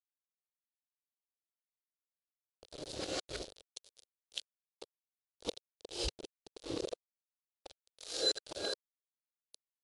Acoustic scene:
kitchen